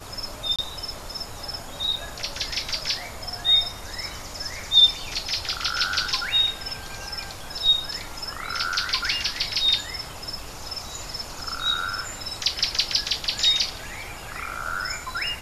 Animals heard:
Gray-backed Camaroptera, Slate-colored Boubou